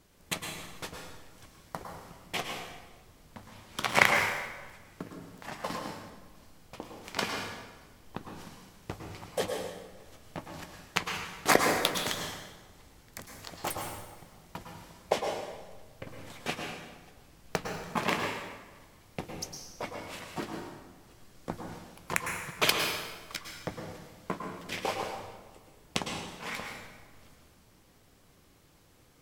concrete 11b sneakers shuffle
Shuffling on concrete: sneakers. Recorded with a ZOOM H2 in a basement of a house, normalized with Audacity.
footstep, footsteps, step, steps